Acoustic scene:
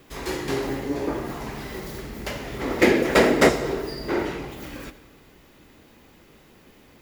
restaurant